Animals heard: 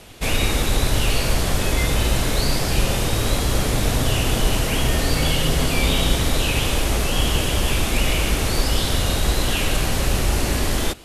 Eastern Wood-Pewee, unidentified bird